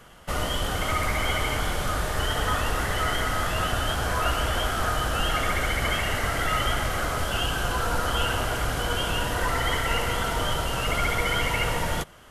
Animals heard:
Canada Goose